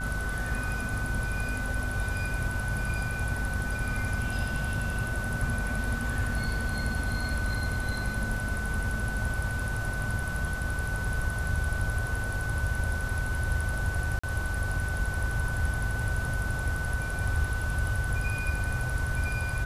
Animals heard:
Blue Jay